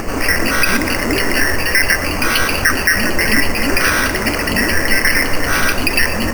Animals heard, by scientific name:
Boana bischoffi, Leptodactylus latrans, Scinax perereca, Sphaenorhynchus surdus